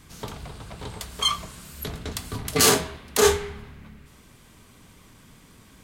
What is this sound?
Opening and closing a window at home. You can hear birds and cars passing when opened